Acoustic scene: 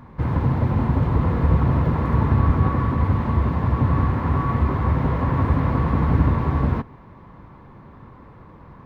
car